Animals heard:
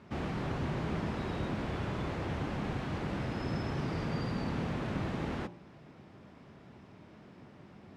Black-capped Chickadee, Black-throated Green Warbler